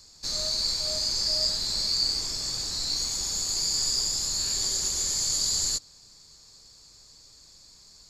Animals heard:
Tawny-bellied Screech-Owl